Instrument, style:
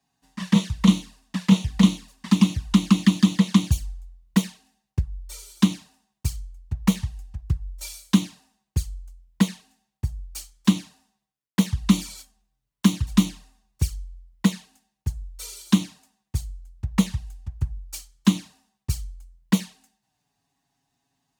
drum kit, funk